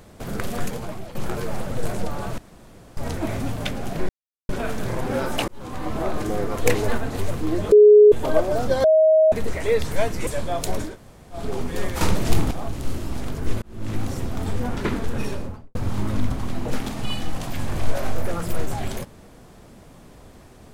Marrakesh Street Ambience 4
Street ambience in Marrakesh
ambience, ambiance, city, marrakesh, marrakech, general-noise, soundscape, field-recording, ambient